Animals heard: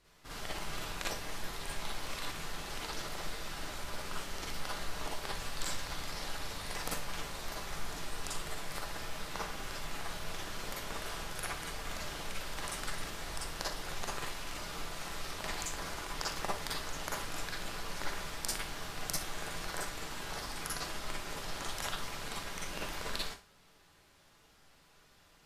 Ovenbird